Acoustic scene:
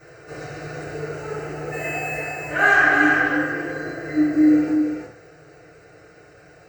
subway station